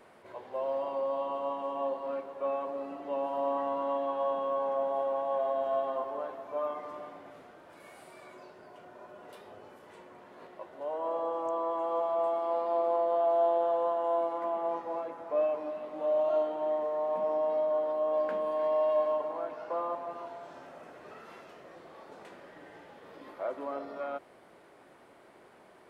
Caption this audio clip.
Mosque Call for Prayer
A recording of a prayer I have done in Sabra Palestenian camp area in Lebanon using a Zoom H4N. Quiet and clear Mosque call with soft background neighberhood with kids and market sounds.
Please use with respect to this religion and any other.
kids, background, city, call-to-prayer, prayer, pray, Palestenian, religion, Camp, Akbar, ambience, Sabra, Lebanon, Mosque, Islam, ambiance, Beirut, Muslim, muezzin, market, Allah, neighbourhood